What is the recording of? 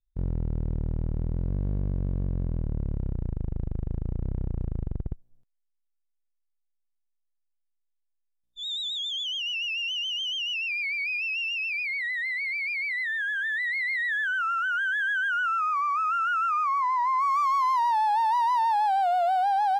This file contains 2 versions of a theremin "spiralling" down from very high to very low. Each is a different length and each is varied in terms of vibrato. Infinite sonic possibilities in the hands of anyone who loves to experiment!
Every effort has been made to eliminate/reduce hum and distortion (unless intentionally noted).